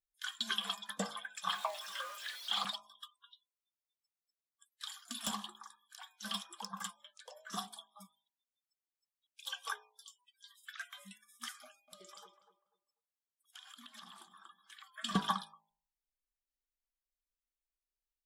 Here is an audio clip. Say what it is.
Water Slosh in Metal Bottle - various
Stainless steel "Swell" water bottle half filled with water and shaken around. Various sounds of the liquid sloshing inside the bottle. Sounds like water inside a metal canteen.
shake, stir, container, splash, slosh, foley, liquid, water, jug, steel, canteen, bottle, metal